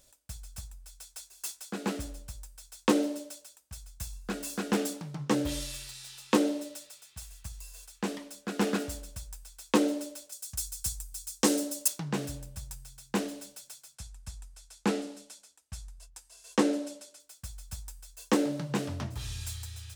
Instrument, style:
drum kit, rock